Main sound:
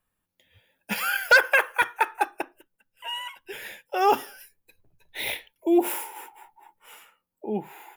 laughter